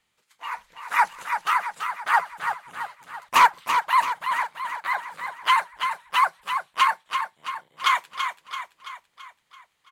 Dog barking
dog, panska, cz, czech